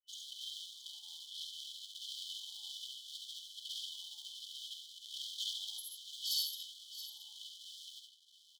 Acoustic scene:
subway station